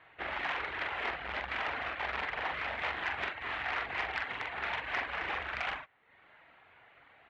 Lancaster Gate - Aggressive water fountain
ambiance, ambience, ambient, atmosphere, background-sound, city, field-recording, general-noise, london, soundscape